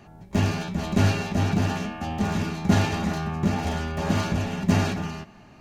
Guitar Experiment
Dropping smartphones on the strings of a guitar. Also rubbing them on it.
Recorded with Zoom H2. Edited with Audacity.
experiment, experimental, guitar, instrument, musical, string